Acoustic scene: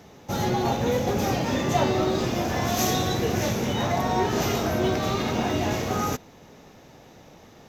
crowded indoor